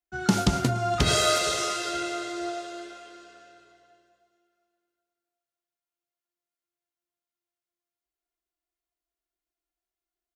Shades of pure evil
Some music I made in GarageBand for a thing called Victors Crypt!
It's a drumbeat with an eerie dark piano with brighter synth-tones coming in.
I believe it would fit anything creepy, scary, spooky, haunted, fantasy, horror, terrifying, dystopia or whatever comes to mind.
Piano, Ghost, Creepy, Atmosphere